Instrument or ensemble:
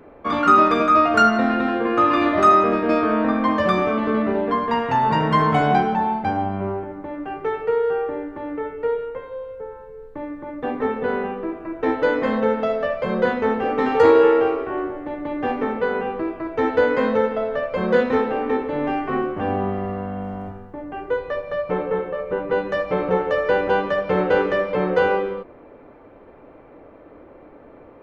solo piano